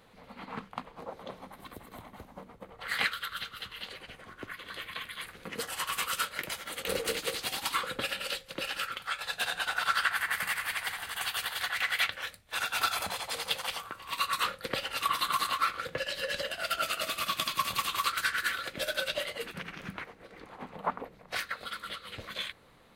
Tooth brushing
Testing my binaural mics.
Listen with headphones for binaural effect.
Recorded with Soundman OKM II mics and a ZOOM H2N.
bathroom, binaural, stereo, toothbrush, tooth-brushing